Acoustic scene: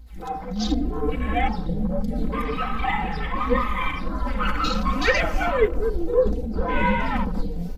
park